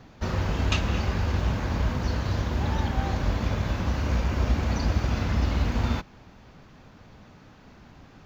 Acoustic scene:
residential area